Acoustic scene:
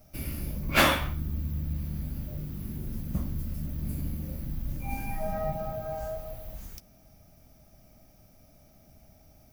elevator